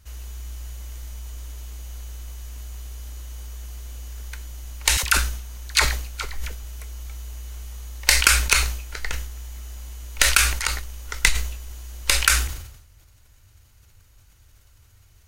Bolt Action rifle handling
An old Eastern European .22 training rifle being handled. I used a small desktop mic (not sure of the brand name, but it was pretty cheap), recording directly into my computer. Recorded in a small room. Cocking, dry-firing, magazine removal/insertion, etc. included on the recording.